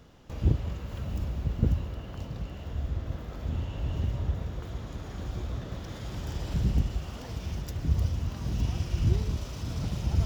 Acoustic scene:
residential area